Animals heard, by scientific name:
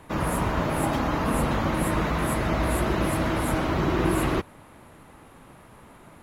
Cicadatra atra